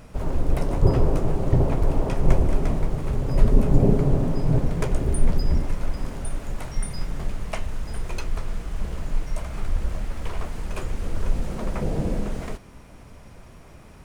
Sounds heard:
thunder, thunderstorm